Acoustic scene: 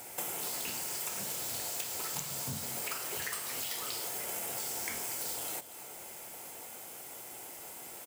restroom